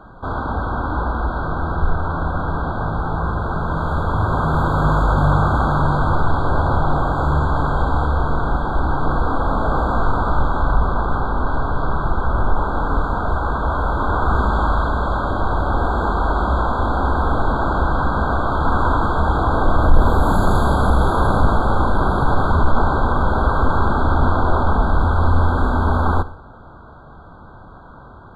Binaural field-recording of the traffic noise from a bridge over the Ronda de Dalt in Barcelona, in a windy day.
street, noise, okm-II, car, traffic, cars, transit, ronda-de-dalt, zoom, ambience, road, soundman, h4n, city, field-recording, barcelona, binaural